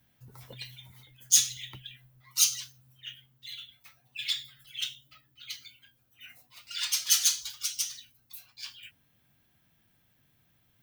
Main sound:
cough